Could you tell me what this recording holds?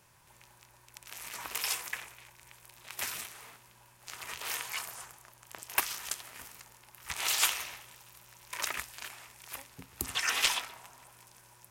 I recorded this sound back in 2007. This was made by smashing a few bananas onto a desk.